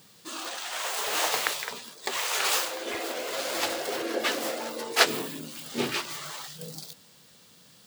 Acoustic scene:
elevator